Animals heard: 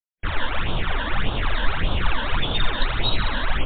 Blackburnian Warbler, Winter Wren